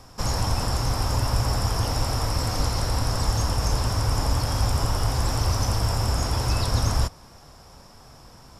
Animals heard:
American Goldfinch, Black-capped Chickadee